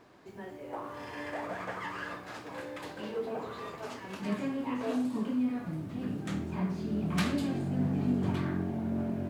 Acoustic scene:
cafe